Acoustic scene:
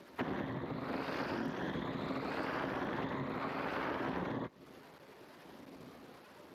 street